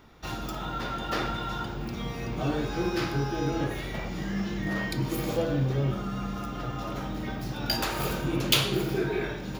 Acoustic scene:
restaurant